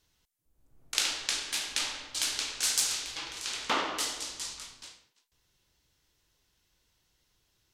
Stones down Toyon Steps
This sound is of stones being dropped down the stairs of Toyon Hall in Stanford University